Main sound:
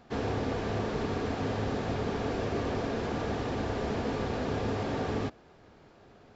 fan